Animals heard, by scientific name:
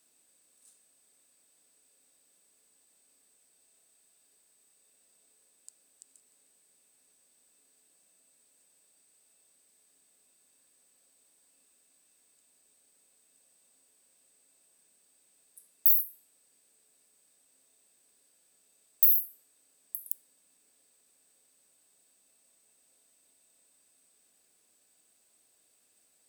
Isophya rhodopensis